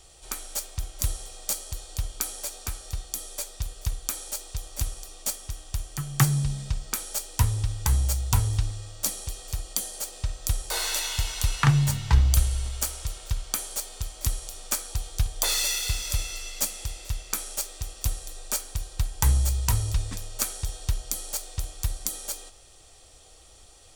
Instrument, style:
drum kit, latin